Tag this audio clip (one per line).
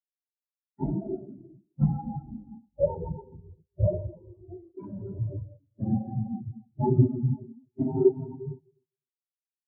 piano
c
scale
major